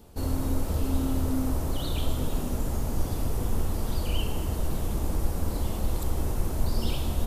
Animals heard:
Eastern Wood pewee, Red-eyed Vireo